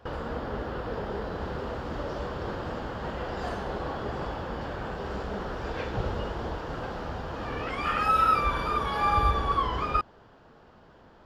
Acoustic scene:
residential area